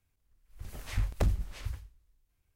falling on TATAMI
accident, beat, fall, falling, hit, Japan, Japanese, tatami